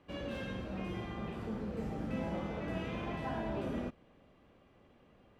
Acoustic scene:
cafe